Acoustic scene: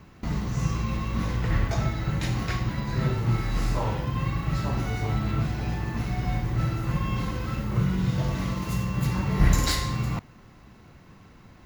cafe